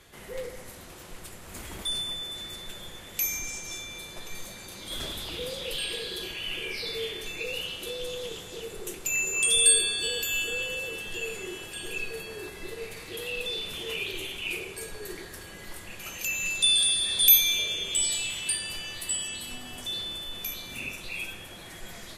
Muchty Chimes x3
Three sets of windchimes (small, medium and large) recorded in the back garden of a country cottage near Auchtermuchty, Fife (Scotland). Singing and fluttering birds can also be heard in the background. Recorded on Zoom H4n
bird-song, birdsong, country, magical, wind-chimes, windchimes